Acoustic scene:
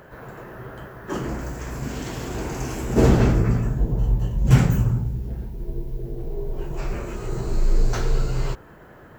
elevator